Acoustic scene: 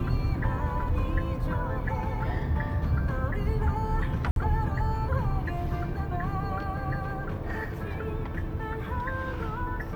car